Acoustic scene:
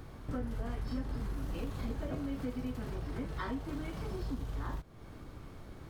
bus